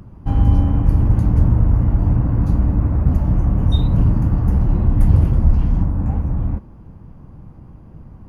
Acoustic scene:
bus